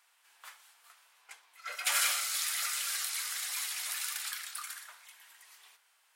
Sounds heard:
footsteps, toilet flushing